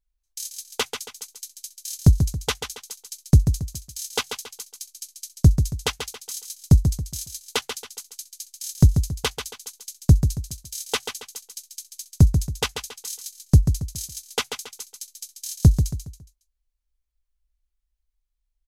Hip-Hop Drum Loop - 142bpm
Hip-hop drum loop at 142bpm
hat, drum